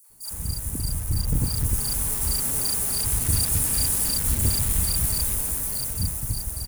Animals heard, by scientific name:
Gryllus campestris